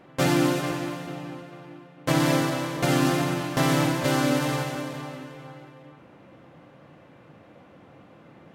Synth Jingle I created in Soundtrap.